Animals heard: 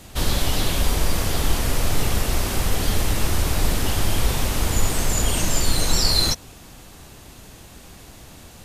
Black-throated Blue Warbler, Blackburnian Warbler, Ovenbird, Red-eyed Vireo